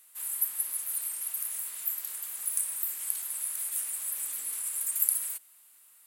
This is a different version of 'Bats ambience 1' that has been treated with a hipass filter to reduce everything below 5k or so because 6k is about the lowest pitch produced by the bats.
From a recording made underneath the 'Congress Bridge' in Austin Texas which is home to a large bat colony.